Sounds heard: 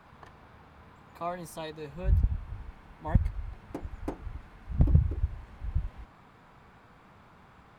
engine starting, engine